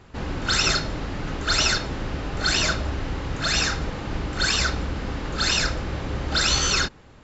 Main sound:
slide rail